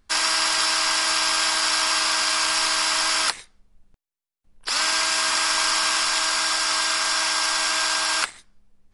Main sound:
power drill